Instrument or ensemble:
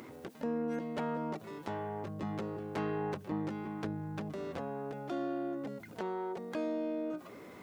acoustic guitar